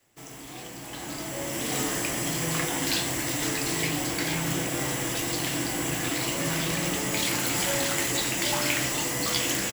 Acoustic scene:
restroom